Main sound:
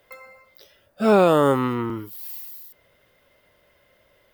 sigh